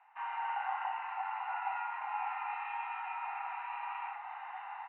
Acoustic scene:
subway